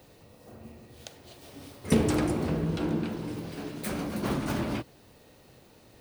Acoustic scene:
elevator